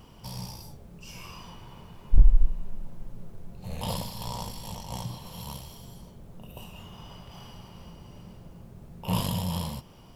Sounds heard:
breathing, respiratory sounds